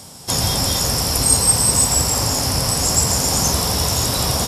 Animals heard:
Black-capped Chickadee